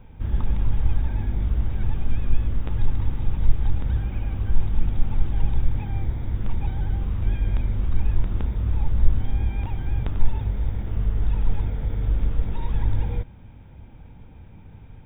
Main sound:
mosquito